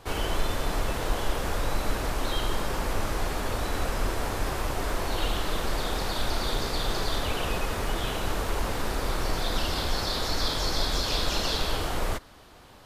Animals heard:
Eastern Wood pewee, Hermit Thrush, Ovenbird, Red-eyed Vireo